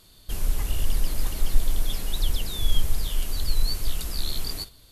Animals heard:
Erckel's Francolin, Eurasian Skylark